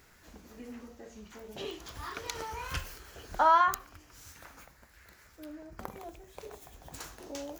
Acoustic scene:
crowded indoor